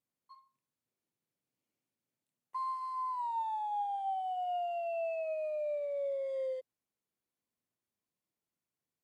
Sound of slide whistle (up and down). Sound recorded with a ZOOM H4N Pro.
Son d’une flûte à coulisse (montée et descente). Son enregistré avec un ZOOM H4N Pro.